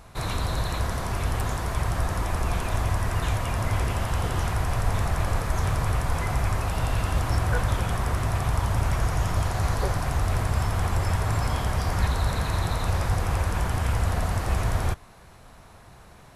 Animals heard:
Song Sparrow